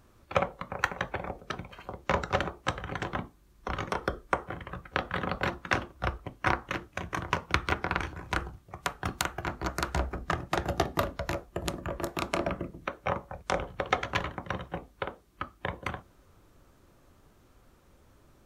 Scratching with Fingernails
Scratching fingernails on a solid wooden surface.
I'd love to hear it in action.
fingernail, scratch, scratching, wood